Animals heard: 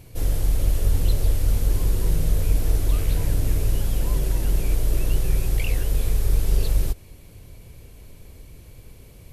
Eurasian Skylark, House Finch, Red-billed Leiothrix